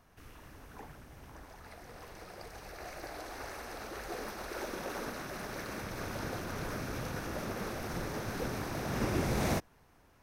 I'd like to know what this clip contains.
Ocean waves at Point Reyes.
oceanwaves-6&7 are from different parts of the same recording and edited to be combined and looped.
water, ocean, loop, close, slosh, splash, waves, sea, Point-Reyes, seashore, field-recording